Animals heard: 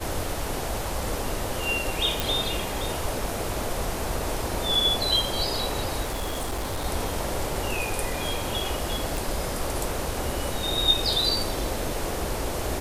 Hermit Thrush